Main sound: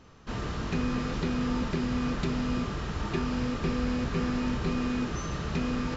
slide rail